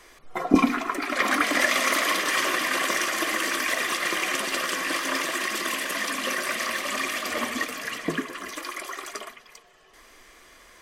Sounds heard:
toilet flush, domestic sounds and home sounds